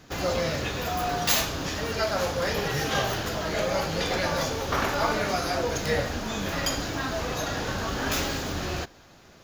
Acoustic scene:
crowded indoor